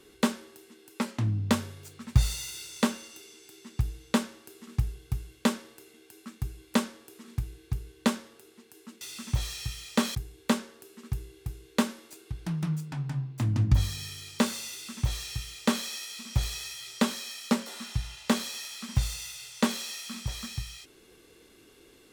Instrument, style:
drum kit, funk